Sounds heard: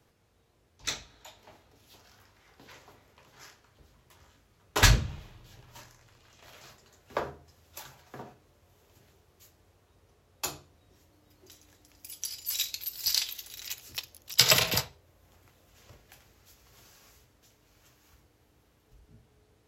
door open close, footsteps, keychain, light switch